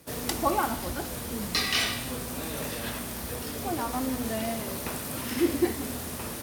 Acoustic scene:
restaurant